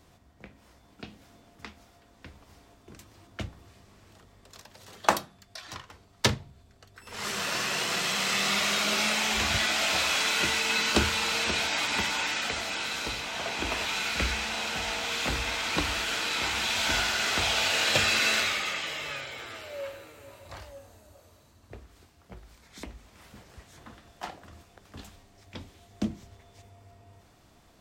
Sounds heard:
footsteps, vacuum cleaner